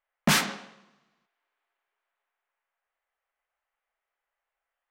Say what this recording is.
a snare sample I made based off a DM5 and a 707 snare sample as a base alongside lots of processing!